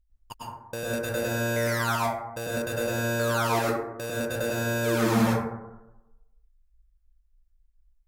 crazy noize toy3
harsh, loop, synth, weird